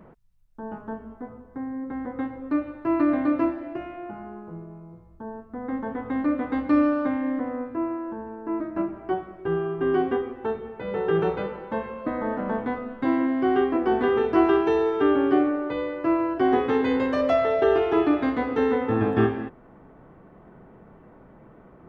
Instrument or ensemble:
solo piano